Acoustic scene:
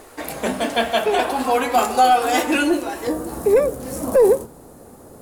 cafe